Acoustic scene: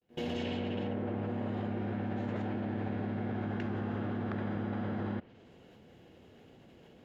kitchen